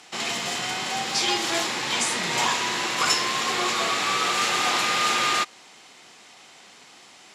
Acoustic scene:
subway